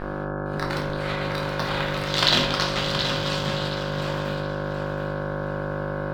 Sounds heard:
crushing